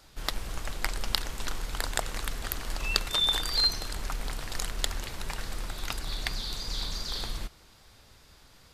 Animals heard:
Hermit Thrush, Ovenbird